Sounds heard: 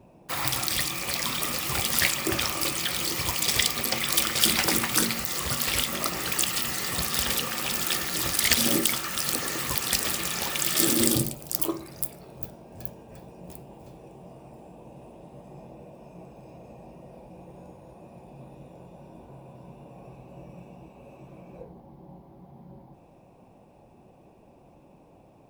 running water, toilet flushing